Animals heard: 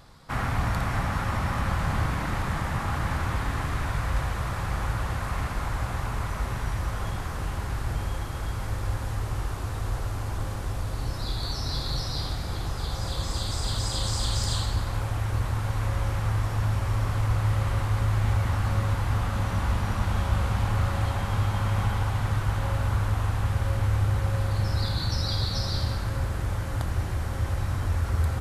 Common Yellowthroat, Ovenbird, Song Sparrow